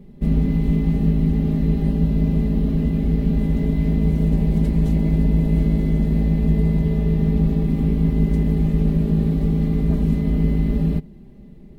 Boeing 767 take-off from Heathrow Airport (internal - business class)
Sound recorded of a Delta Airlines Boeing 767 taxiing and taking off from Heathrow Airport. Internally - recorded from a seat in business class (oo posh!)
767, aircraft, airplane, boeing, flight, internal, jet, plane, take-off